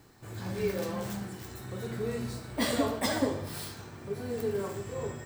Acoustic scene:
cafe